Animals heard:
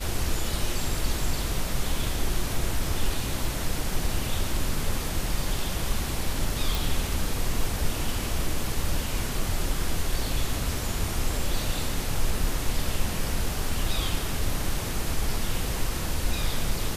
Blackburnian Warbler, Ovenbird, Red-eyed Vireo, Yellow-bellied Sapsucker